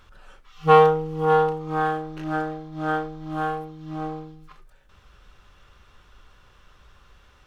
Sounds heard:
wind instrument and woodwind instrument, musical instrument, music